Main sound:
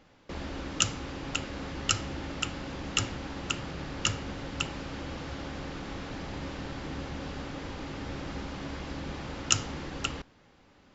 valve